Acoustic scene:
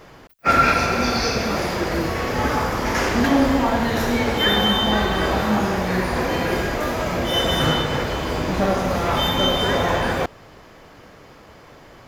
subway station